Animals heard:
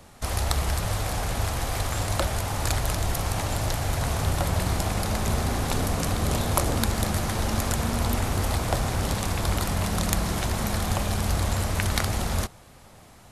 Black-capped Chickadee